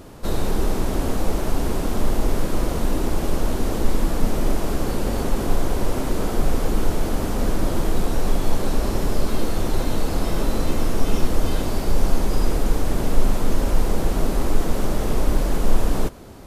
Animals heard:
Black-throated Green Warbler, Red-breasted Nuthatch, Winter Wren